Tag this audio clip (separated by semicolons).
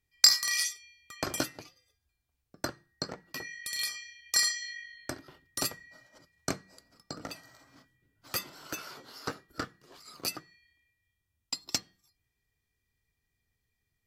sfx; sound; foley; glass; indoor; wine; sounddesign